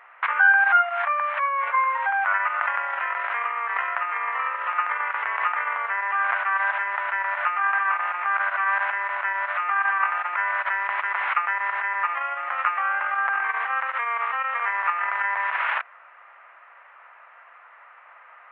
Blues for the masses 06 B
Jazz or blues piano samples.
classical, jazz, piano